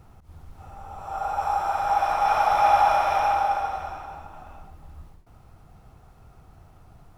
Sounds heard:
breathing, respiratory sounds